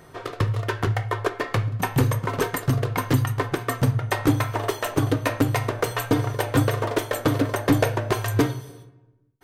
diffrent type of Percussion instrument of darbouka :
ayyoub/darij/fellahi/malfuf/masmudi-kibir/masmudi-sagir/rumba-.../Churchuna/Dabkkah/Daza/
130-bpm, percussion-loop, rubbish, loops